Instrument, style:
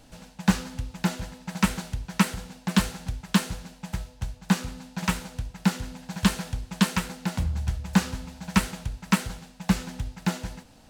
drum kit, neworleans